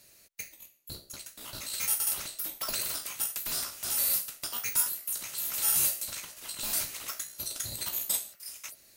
mini-glitch4
alien, annoying, computer, damage, data, digital, error, experimental, file, futuristic, glitch, laboratory, noise, noise-channel, noise-modulation, processed, random, sci-fi, sound-design